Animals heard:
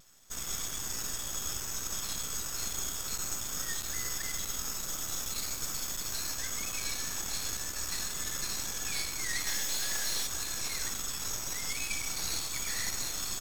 Black-billed Thrush, Buckley's Forest-Falcon, Long-billed Woodcreeper